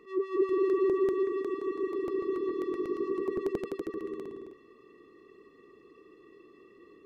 Triangle wave ringing
An eerie kind of ring in a sci-fi setting.
Created using Chiptone
sounddesign, noise, effect, fx, future, synth, game, lo-fi, digital, weird, 8-bit, electric, electronic, retro, abstract, video-game, sound, glitch, video, sound-design, alien, freaky, strange, videogame, machine, soundeffect, sfx, sci-fi